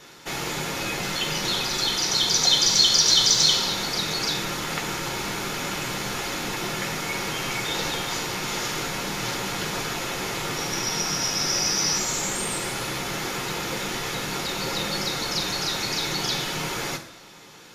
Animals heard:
Blackburnian Warbler, Ovenbird, Swainson's Thrush